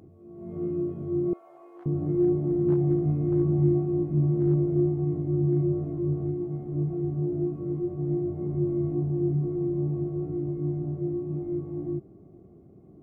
Nature Drone
Created using a small sample of natural noise and a spectral drone-maker plug in by Michael Norris